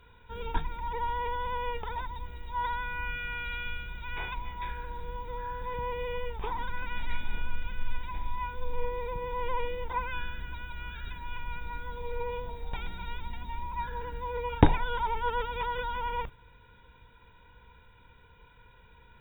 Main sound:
mosquito